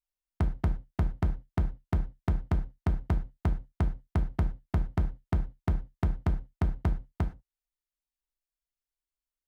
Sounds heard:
bass drum, drum, percussion, musical instrument, music